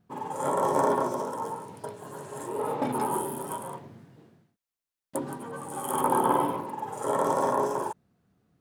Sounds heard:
sliding door, door, domestic sounds and home sounds